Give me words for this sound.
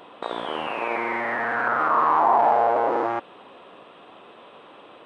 Some kind of digital stretching sound or something like that.